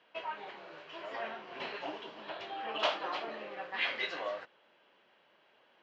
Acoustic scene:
crowded indoor